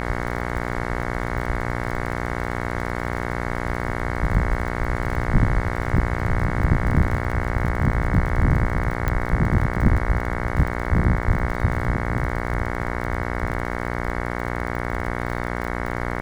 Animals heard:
Gray Catbird